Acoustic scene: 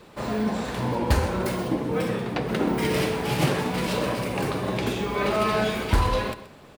crowded indoor